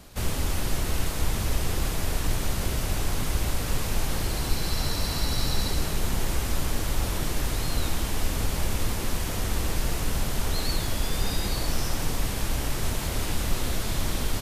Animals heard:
Black-throated Green Warbler, Eastern Wood pewee, Pine Warbler